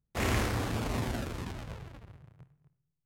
Actually made with distorting, bitcrushing, and downsampling a recording of an electric drill (with this type of heavy processing the source material doesn't really matter much though).
No chips or tunes were harmed in the making of this sound.